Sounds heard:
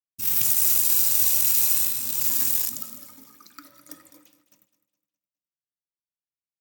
running water